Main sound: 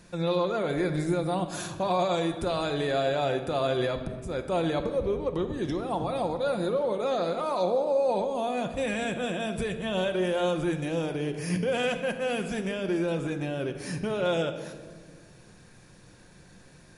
laughter